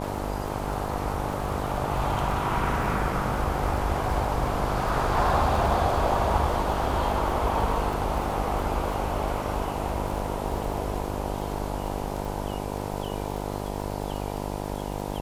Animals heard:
American Robin, Pacific-slope Flycatcher